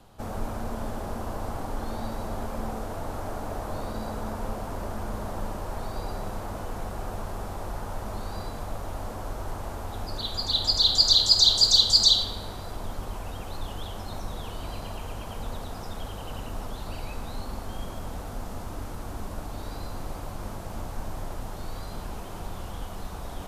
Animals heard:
Hermit Thrush, Ovenbird, Purple Finch